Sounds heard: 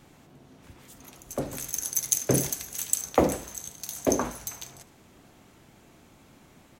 footsteps, keychain